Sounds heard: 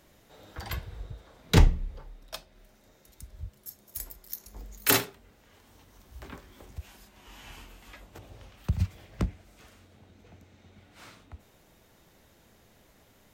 door open close, footsteps, keychain, light switch